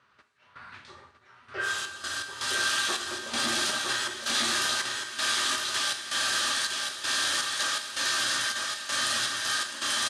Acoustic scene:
restroom